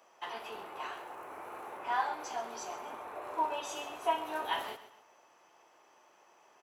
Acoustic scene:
bus